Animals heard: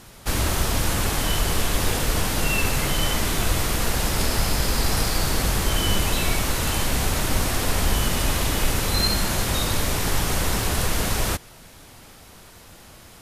Hermit Thrush, Orange-crowned Warbler